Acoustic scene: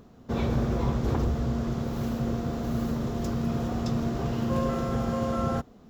subway